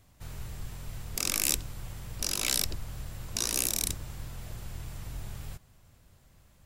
music box wind up craches